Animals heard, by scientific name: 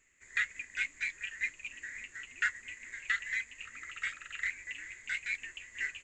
Boana bischoffi, Leptodactylus latrans, Sphaenorhynchus surdus